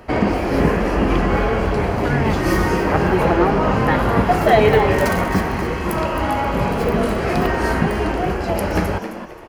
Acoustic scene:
crowded indoor